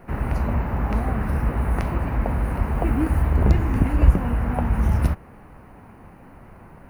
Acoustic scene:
residential area